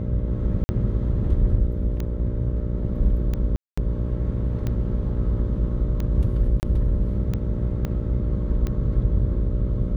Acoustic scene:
car